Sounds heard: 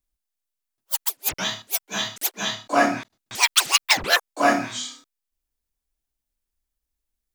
scratching (performance technique), musical instrument, music